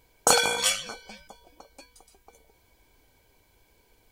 PliersBottom4-SM58-2ftaway-1-5inBallDrop
I dropped a solid plastic 1 1/2-inch ball into the 9 1/2-ball at enough of an angle to give a little bit of a rolling action.